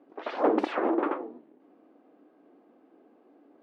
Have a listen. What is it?
Pitch-warped delay with brief squelchy slide.Taken from a live processing of a drum solo using the Boss DM-300 analog Delay Machine.